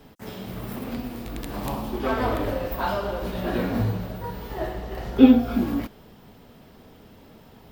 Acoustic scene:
elevator